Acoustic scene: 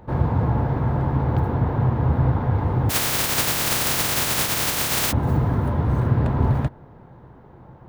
car